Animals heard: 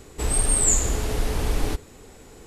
American Robin